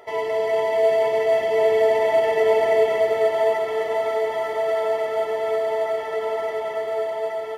Ambient melody drifting across space.
melodic, drone, ambient, new-age, soundscape, space